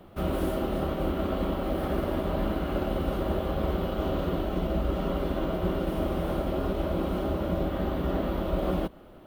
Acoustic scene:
elevator